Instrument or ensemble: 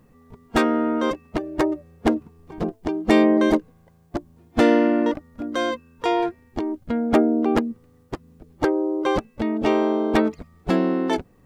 acoustic guitar